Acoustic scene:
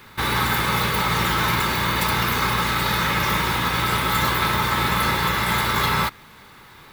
restroom